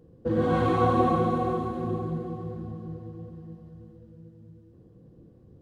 femasle voice band filtered sample "low" remix